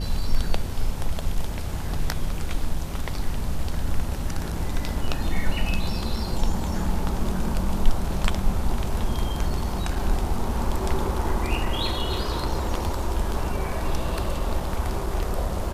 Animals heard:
Hermit Thrush, Red-winged Blackbird, Swainson's Thrush